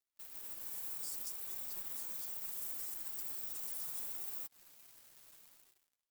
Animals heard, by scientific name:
Conocephalus fuscus